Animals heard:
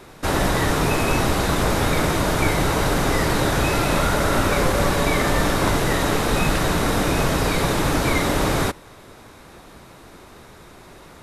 Yellow-backed Oriole